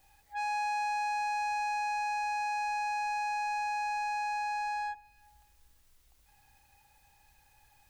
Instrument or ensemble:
accordion